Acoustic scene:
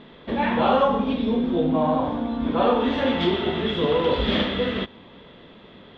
cafe